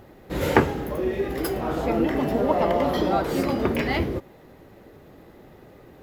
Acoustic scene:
crowded indoor